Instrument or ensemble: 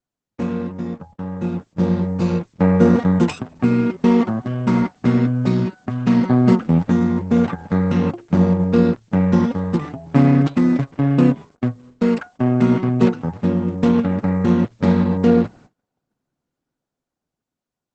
acoustic guitar